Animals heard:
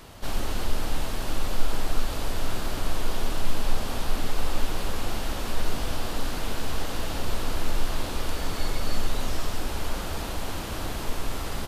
Black-throated Green Warbler